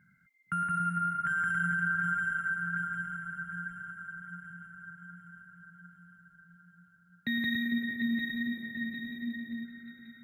Clockwork Bells
16 bar bell melody at 80bpm in the Key of C.